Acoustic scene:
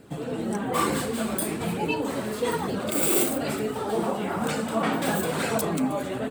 restaurant